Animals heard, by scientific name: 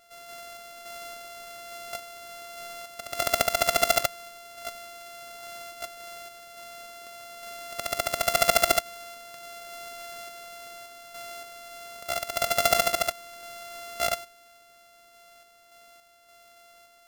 Leptophyes punctatissima